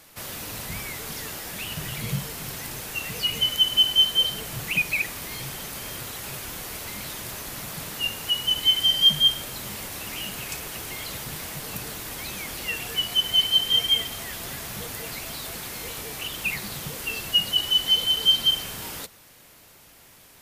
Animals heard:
Sulphur-breasted Bushshrike